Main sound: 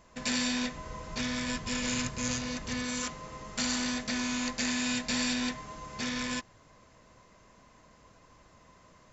slide rail